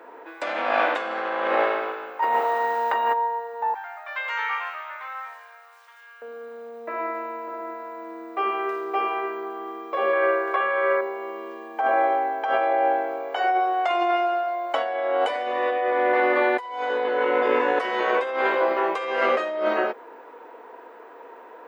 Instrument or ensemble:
solo piano